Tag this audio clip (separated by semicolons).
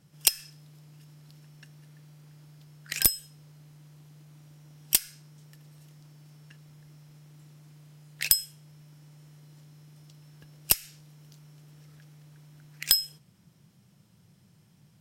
clink; lighter; metal; request; unprocessed